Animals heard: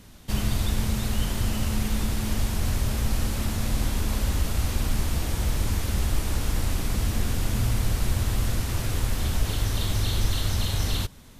Ovenbird, Purple Finch